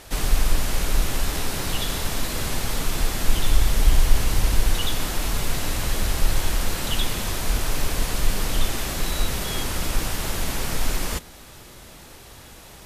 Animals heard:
Golden-crowned Kinglet, Mountain Chickadee, Western Tanager